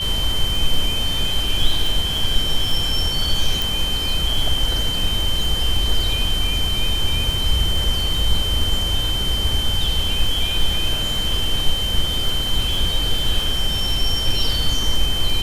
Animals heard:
Black-capped Chickadee, Black-throated Green Warbler, Blue Jay, Red-eyed Vireo, Tufted Titmouse